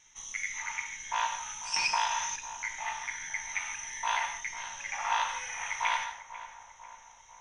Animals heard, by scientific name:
Dendropsophus minutus, Leptodactylus podicipinus, Physalaemus albonotatus, Pithecopus azureus, Scinax fuscovarius